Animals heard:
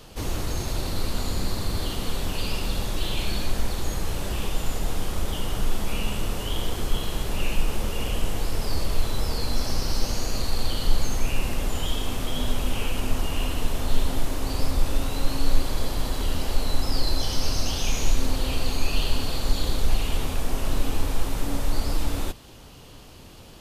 Black-throated Blue Warbler, Brown Creeper, Eastern Wood pewee, Pine Warbler, Scarlet Tanager